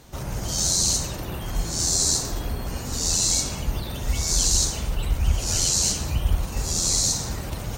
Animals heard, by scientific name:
Neotibicen robinsonianus